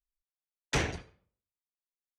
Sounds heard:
gunshot and gunfire, explosion